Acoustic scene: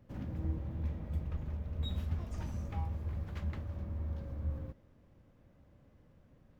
bus